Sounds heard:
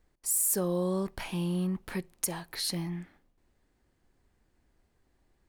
female speech and woman speaking, speech, human voice